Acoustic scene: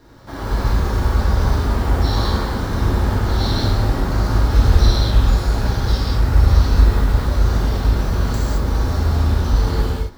park